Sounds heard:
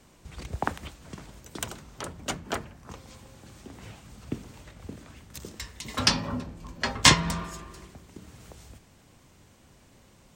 door open close, footsteps